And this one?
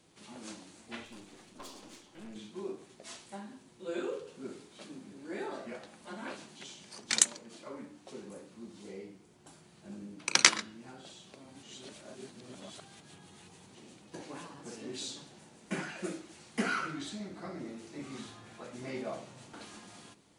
barbershop ambiance-2
What it sounds like in your barbershop when there are several customers getting their hair cut. Listen in and hear snippets of their conversations.